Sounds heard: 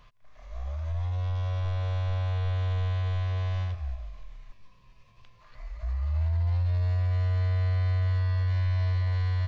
telephone, alarm